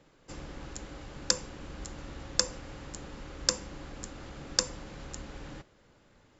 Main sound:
valve